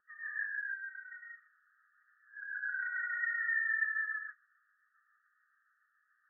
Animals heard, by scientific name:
Phyllomedusa sauvagii